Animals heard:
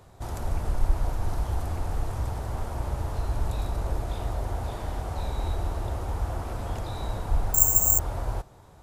unidentified bird